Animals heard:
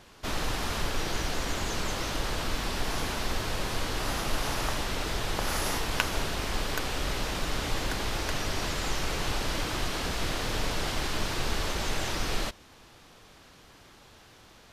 American Redstart